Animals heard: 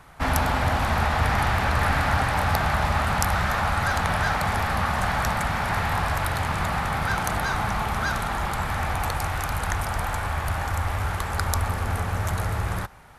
American Crow